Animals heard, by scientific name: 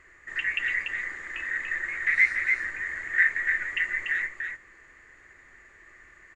Sphaenorhynchus surdus